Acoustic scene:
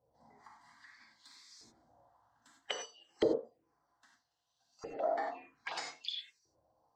kitchen